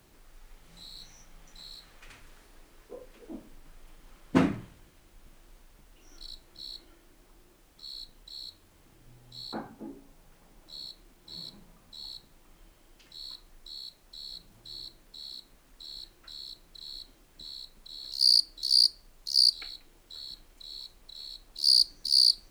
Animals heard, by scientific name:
Eumodicogryllus bordigalensis